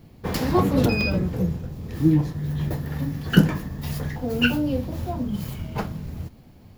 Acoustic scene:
elevator